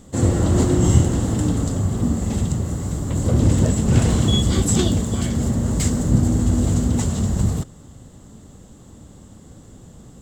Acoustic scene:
bus